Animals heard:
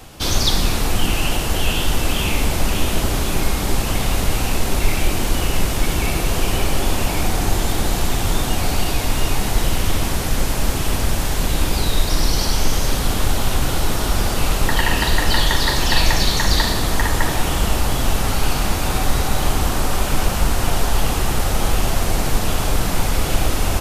American Robin, Black-throated Blue Warbler, Eastern Wood pewee, Ovenbird, Scarlet Tanager, Veery, Yellow-bellied Sapsucker